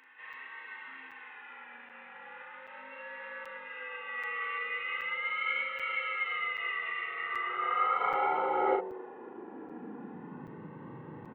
That One Night On Hoth
A loop created by using free VST instruments and analog delays, great for ambient scapes.
Creepy, Loop, Ambience, Atmosphere, Ambient, StarWars, Horror, Amb